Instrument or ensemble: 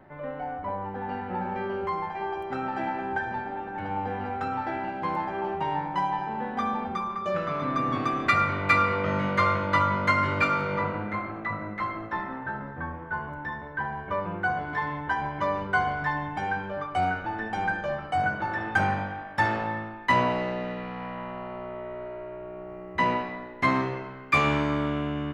solo piano